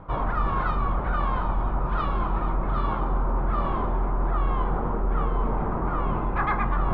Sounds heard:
gull and seagull, bird, wild animals, animal